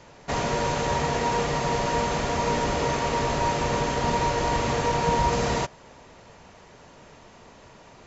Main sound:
fan